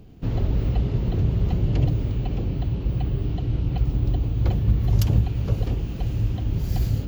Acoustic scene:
car